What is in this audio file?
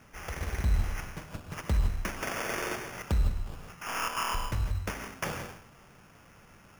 Glitch Drum loop 9a - 2 bars 85 bpm
Loop without tail so you can loop it and cut as much as you want.